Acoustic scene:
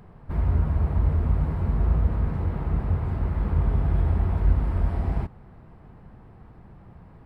car